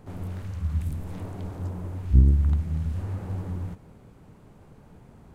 Booming sound created via an avalanche on Kelso Dunes.